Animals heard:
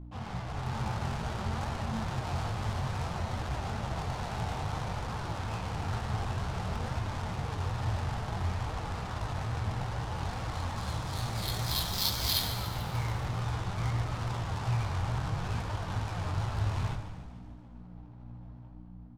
American Robin, Northern Cardinal, Ovenbird